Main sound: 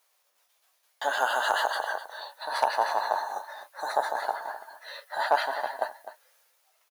laughter